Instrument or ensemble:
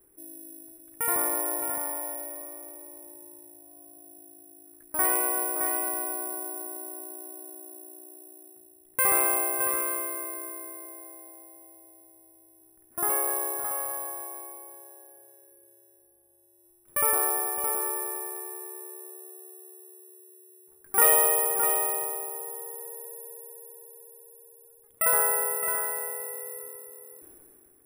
electric guitar